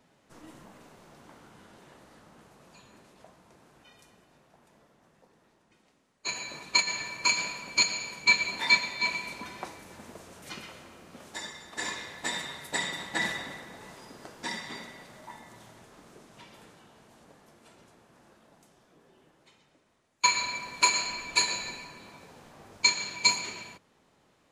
Streets of Riga, Latvia. Men at work
street sounds in Riga